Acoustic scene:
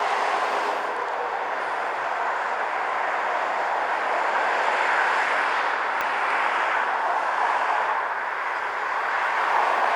street